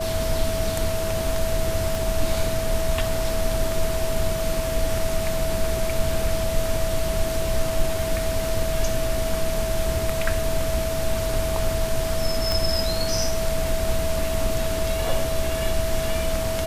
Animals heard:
Black-throated Green Warbler, Ovenbird, Red-breasted Nuthatch